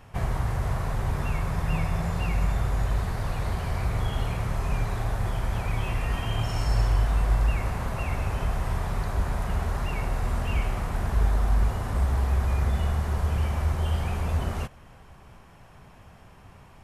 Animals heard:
American Robin, Wood Thrush